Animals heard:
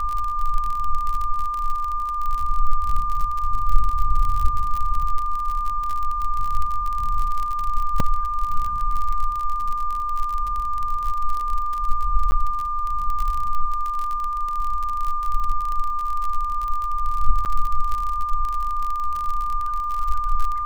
Band-rumped Storm-Petrel, Hawaiian Petrel